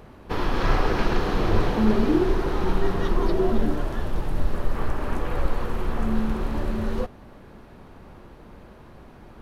Hotel do Mar 2012-4
Hotel do Mar,Sesimbra, Portugal 19-Aug-2012 23:02, recorded with a Zoom H1, internal mic with standard windscreen.
Ambiance recording.
People are walking and talking and laughing in the promenade by the beach below my hotel room (approx 80-100m away).
Sound of sea waves and also the TVs from various rooms in the hotel.
night, sea, happy, laughing, Summer, ambiance, Portugal, August, night-walk, talking, Sesimbra, balcony, hotel, chatting, waves, distant